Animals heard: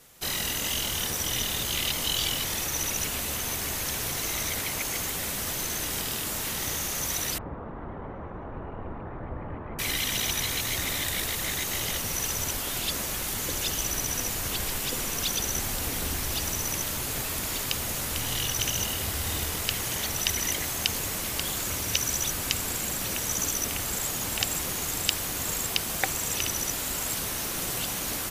African Jacana